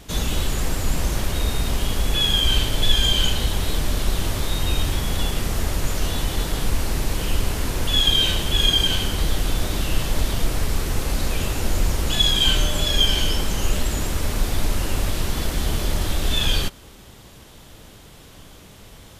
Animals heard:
Black-and-white Warbler, Black-capped Chickadee, Blue Jay